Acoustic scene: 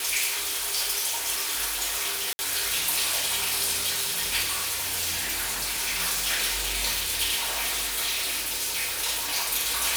restroom